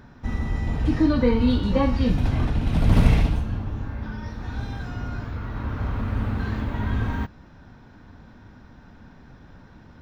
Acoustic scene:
bus